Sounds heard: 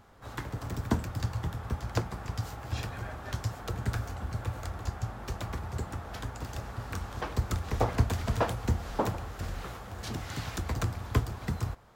footsteps, keyboard typing